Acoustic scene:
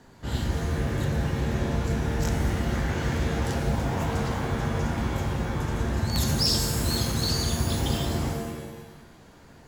residential area